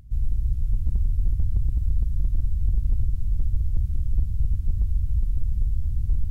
Megabass Whitenoise 5 mins
Heavily altered white noise. I really love this bassy sound, it can shake the floor! I hope it's not upsetting for folks that have experienced earthquakes!
Tech info from Audacity:~ White noise, Leveled on heaviest setting with noise threshold at -80dB,
Normalized by removing any DC offset(centered on 0.0 vertically),(I have no idea what that means)
Amplitude normalized to -50dB,
Bass boosted twice, at frequency 200Hz and Boost 36dB
(the same effect cannot be achieved by boosting at 400Hz and 36dB)
relaxing, white-noise, artificial-sound, deep-rumble, deep, atmosphere, background, bass-rumble, noise, effects, brown-noise, ambience, ambient, sound, fx